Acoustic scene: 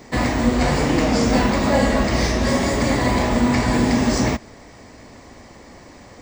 cafe